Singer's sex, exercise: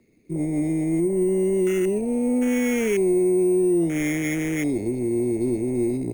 male, arpeggios